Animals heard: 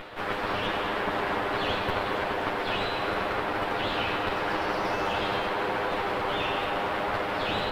Black-throated Blue Warbler, Red-eyed Vireo